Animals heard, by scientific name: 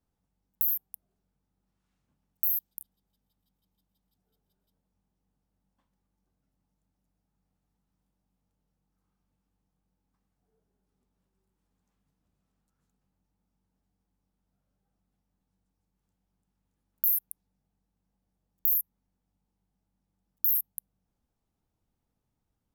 Isophya rhodopensis